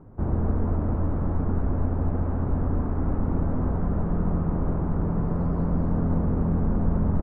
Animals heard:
Yellow-rumped Warbler